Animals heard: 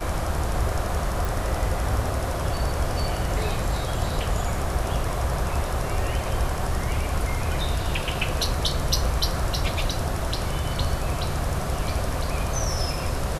Red-winged Blackbird, Song Sparrow